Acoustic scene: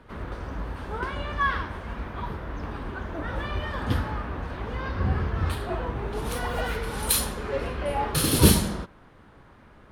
residential area